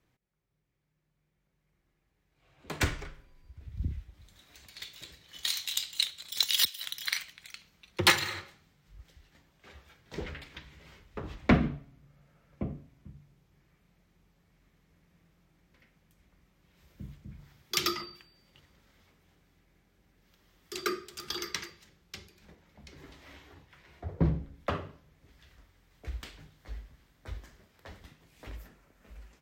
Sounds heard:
door open close, footsteps, keychain, wardrobe drawer open close